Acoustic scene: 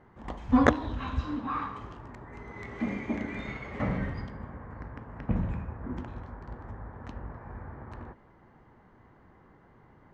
elevator